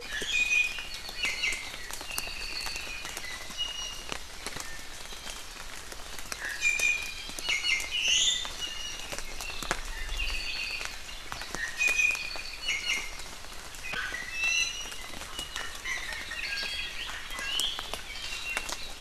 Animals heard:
Apapane, Iiwi